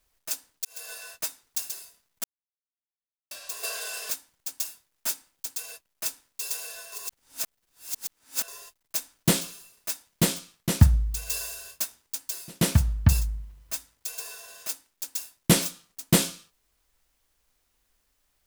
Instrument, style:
drum kit, jazz